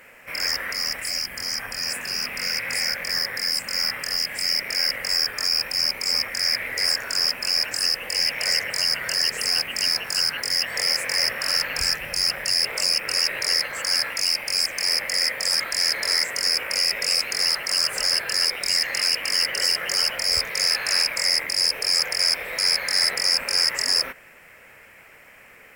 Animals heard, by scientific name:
Eumodicogryllus bordigalensis